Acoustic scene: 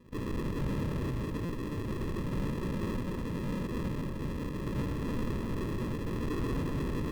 subway station